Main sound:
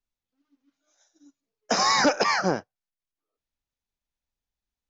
cough